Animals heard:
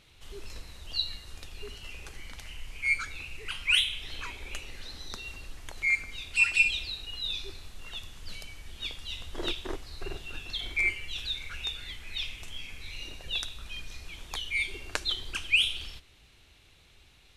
Hawaii Amakihi, Iiwi, Red-billed Leiothrix